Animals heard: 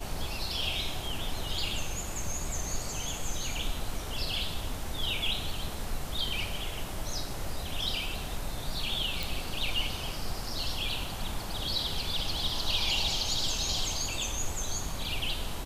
Black-and-white Warbler, Black-throated Blue Warbler, Ovenbird, Red-eyed Vireo